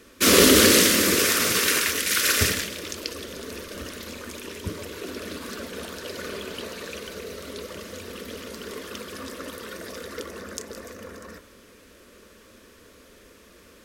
Water Falling Splash